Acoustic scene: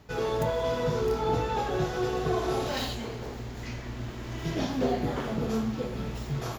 cafe